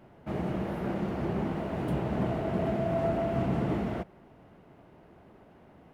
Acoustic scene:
subway